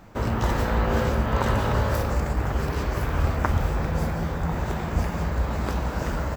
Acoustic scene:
street